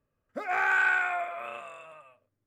Man Scream1
voice, man, Grunt, Scream